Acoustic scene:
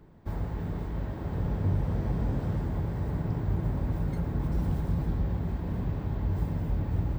car